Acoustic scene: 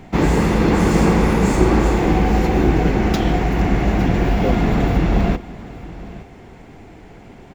subway